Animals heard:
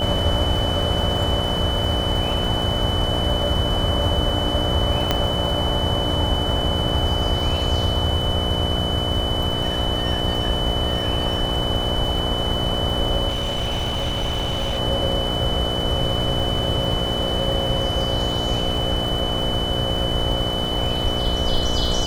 Blue Jay, Chestnut-sided Warbler, Great Crested Flycatcher, Ovenbird